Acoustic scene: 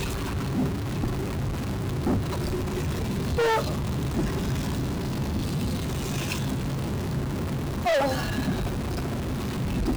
car